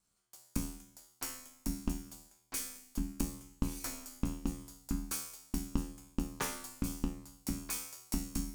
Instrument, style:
drum kit, rock